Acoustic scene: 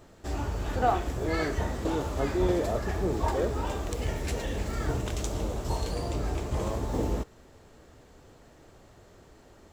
crowded indoor